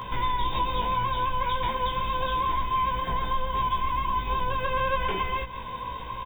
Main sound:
mosquito